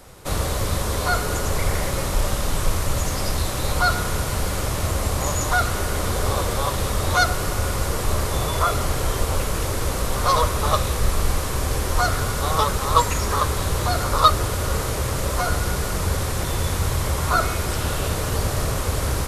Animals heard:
Black-capped Chickadee, Canada Goose, Red-bellied Woodpecker, Red-winged Blackbird